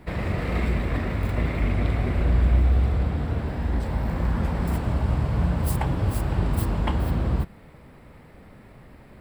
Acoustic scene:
residential area